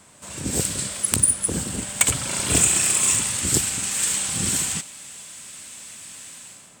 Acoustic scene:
residential area